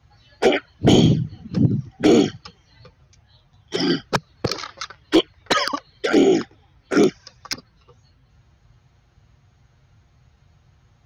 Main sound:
throat clearing